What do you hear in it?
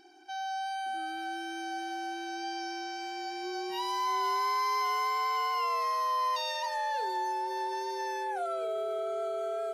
screaming voices weirdIII
Three voices (2 males and 1 female) screaming weird.
666moviescreams, Cridant, Estranyes, o, Surrealist, Surrealista